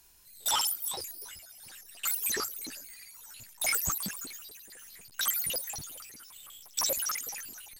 Custom programmed granular synthesis sampling instrument